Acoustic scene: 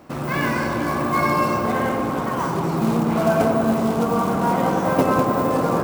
cafe